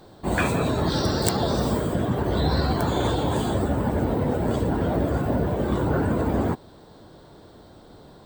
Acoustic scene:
residential area